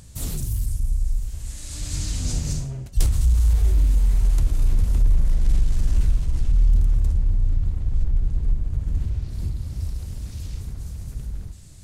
Huge rocket motor startup
This is a sound of a huge and heavy rocket starting up and lifting off.